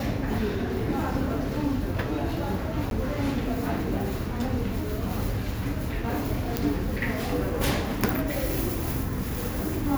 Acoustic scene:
subway station